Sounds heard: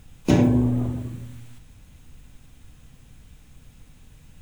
thump and thud